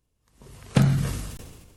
Closing a 64 years old book, hard covered and filled with a very thin kind of paper.